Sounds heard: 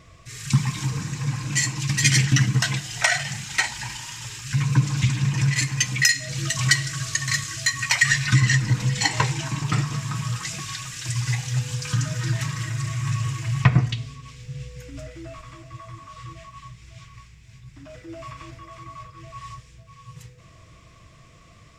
cutlery dishes, phone ringing, running water